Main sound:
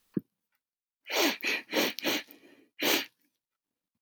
sniff